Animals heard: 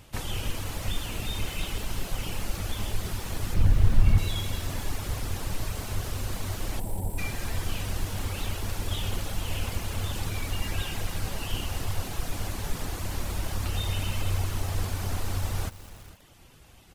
Scarlet Tanager, Wood Thrush